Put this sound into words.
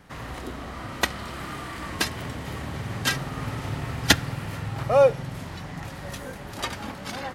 Labour work in Road Mumbai
Sounds recorded from roads of Mumbai.